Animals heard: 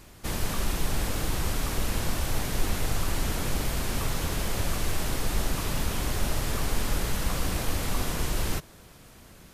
Eastern Chipmunk